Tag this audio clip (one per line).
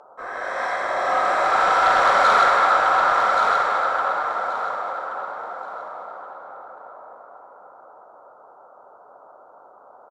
Reverse
Ambient
Space
Breath
Reverb